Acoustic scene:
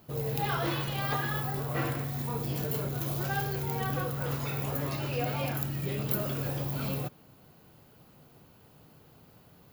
restaurant